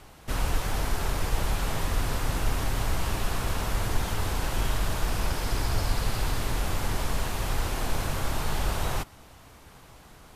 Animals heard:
Pine Warbler